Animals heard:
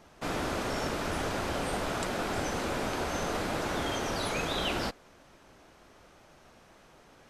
Rufous-breasted Wren